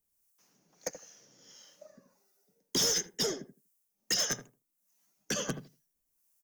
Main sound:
cough